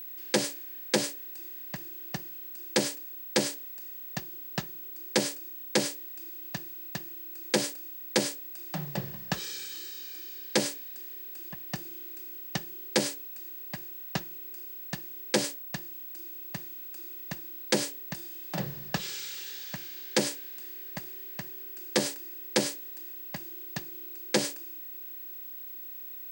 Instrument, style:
drum kit, rock